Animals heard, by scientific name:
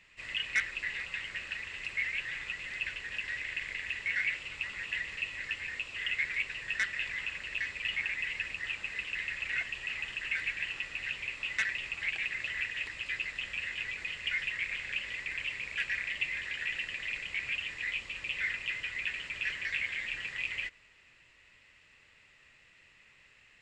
Boana bischoffi, Sphaenorhynchus surdus